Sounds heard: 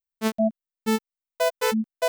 alarm